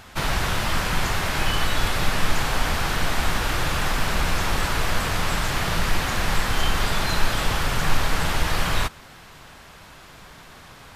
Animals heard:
Hermit Thrush